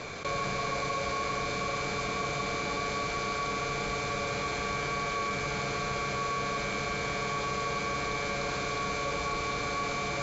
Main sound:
pump